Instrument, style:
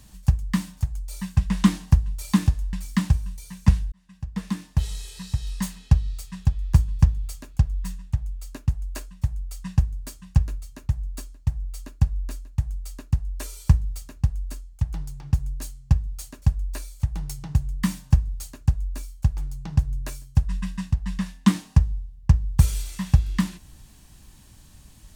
drum kit, afrocuban